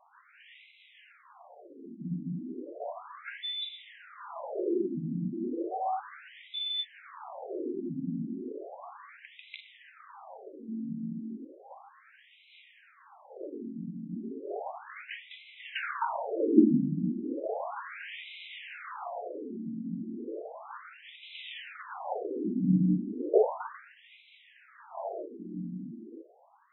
Elevator Noise - Attempt 2
Elevator ding and doors opening
closing, college, commercial-elevator, ding, door, doors, dorm-building, elevator, lift, machinery, opening